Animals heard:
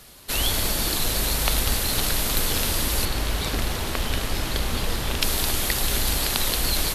Eurasian Skylark